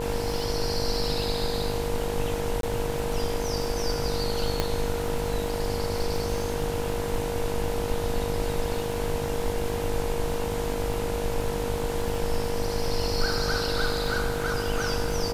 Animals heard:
American Crow, Black-throated Blue Warbler, Black-throated Green Warbler, Louisiana Waterthrush, Pine Warbler, Red-eyed Vireo